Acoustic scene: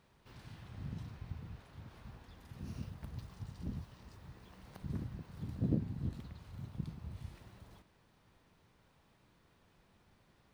residential area